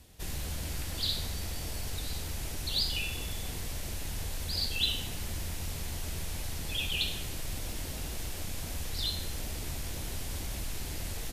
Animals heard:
Black-capped Chickadee, Red-eyed Vireo, Yellow-rumped Warbler